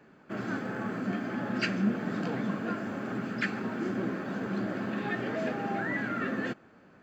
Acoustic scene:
residential area